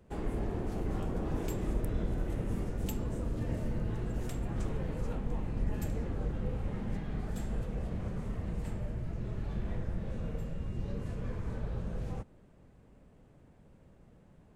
Subway Platform Noise with Passing Train
nyc, underground, train